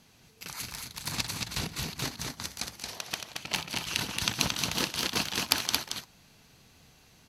es-scissorscutting
cutting, paper, christmas, scissors